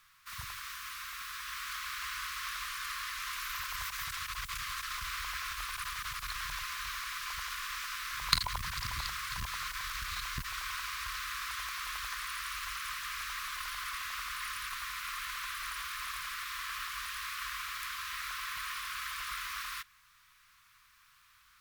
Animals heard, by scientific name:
Callicrania ramburii